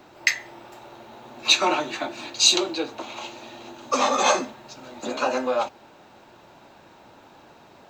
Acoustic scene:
elevator